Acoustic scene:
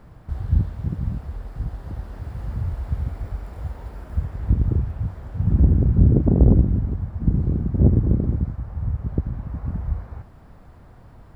residential area